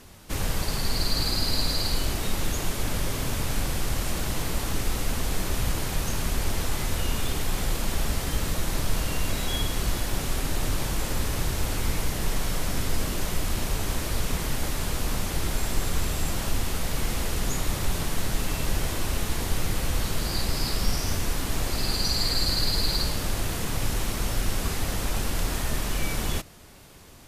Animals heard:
Black-capped Chickadee, Black-throated Blue Warbler, Black-throated Green Warbler, Hermit Thrush, Pine Warbler